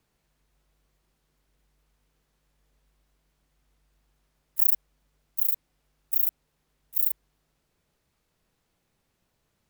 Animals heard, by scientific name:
Rhacocleis poneli